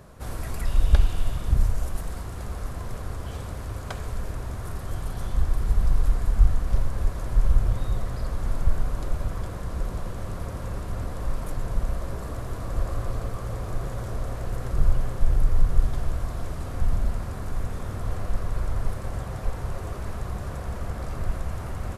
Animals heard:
Eastern Phoebe, Red-winged Blackbird